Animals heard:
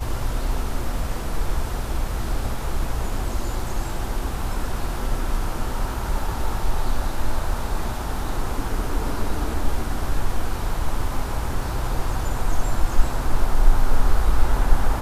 Blackburnian Warbler